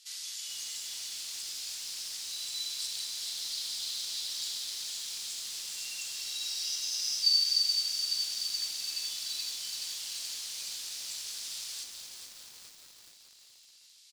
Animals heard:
Black-throated Green Warbler, Blackburnian Warbler, Hermit Thrush, Ovenbird